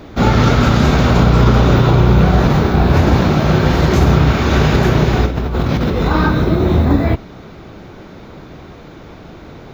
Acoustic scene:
residential area